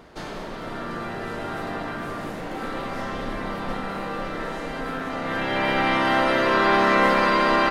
Budapest Cathedral Organ with Tourist Noise 1
H1 Zoom. Cathedral at castle in budapest with tourists with someone playing the organ every now and then